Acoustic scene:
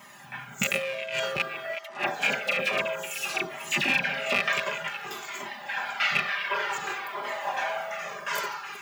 elevator